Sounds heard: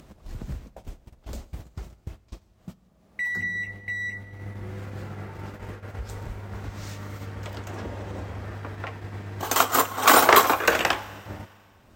cutlery dishes, footsteps, microwave, wardrobe drawer open close